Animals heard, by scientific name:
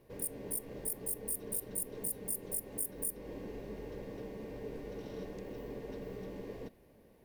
Pholidoptera aptera